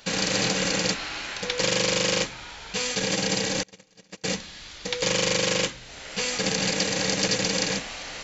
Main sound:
slide rail